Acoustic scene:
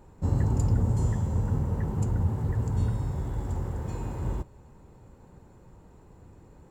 car